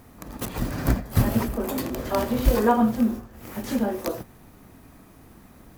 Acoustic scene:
elevator